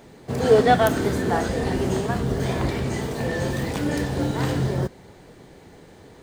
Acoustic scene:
crowded indoor